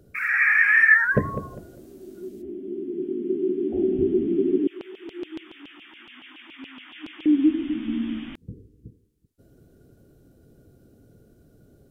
Unscreamed, vol. 4
I'm going to place some parts of damped-or-not scream.